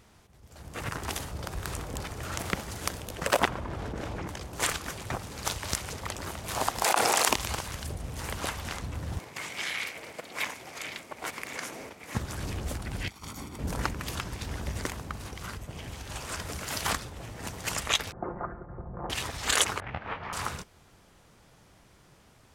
Footsteps Walking Boot Mud and Long Grass
A selection of short walking boot sounds. Recorded with a Sennheiser MKH416 Shotgun microphone.
sfx, crunch, foley, footsteps, walkingboots, boots, mud, squelch, outdoors